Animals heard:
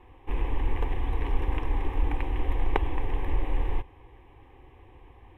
Red-eyed Vireo